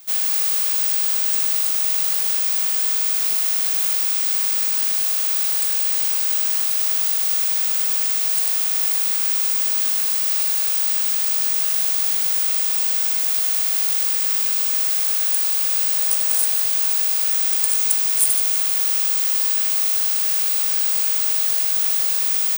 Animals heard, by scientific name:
Isophya rectipennis